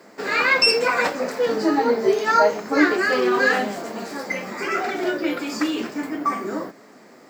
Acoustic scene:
crowded indoor